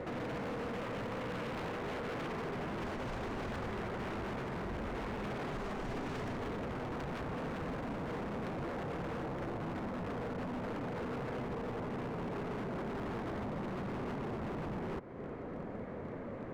This is a collection of samples to make a really violent storm.
It is based on other samples, so the ultimate license depends on those samples.
rain, storms, thunder, violent